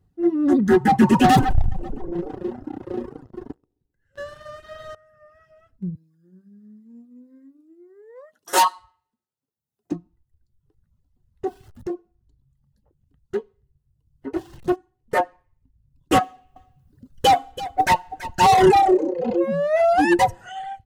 AltFloete GeraeuschMix
noise made with air pressure into open alt flute (without mouth piece)